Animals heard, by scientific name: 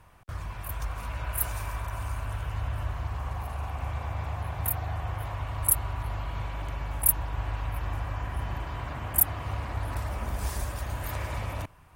Pholidoptera griseoaptera